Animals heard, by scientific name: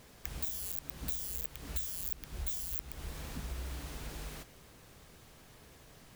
Isophya kraussii